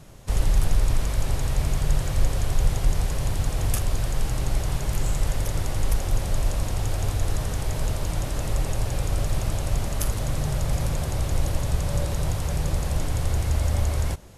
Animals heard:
unidentified bird